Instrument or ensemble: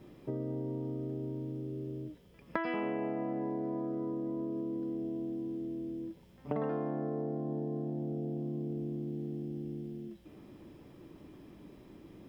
electric guitar